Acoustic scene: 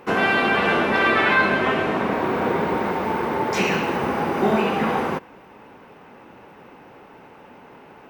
subway station